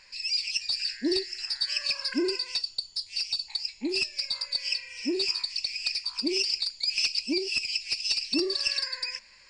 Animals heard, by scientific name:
Dendropsophus minutus, Dendropsophus nanus, Leptodactylus labyrinthicus, Leptodactylus podicipinus, Physalaemus albonotatus, Pithecopus azureus, Scinax fuscovarius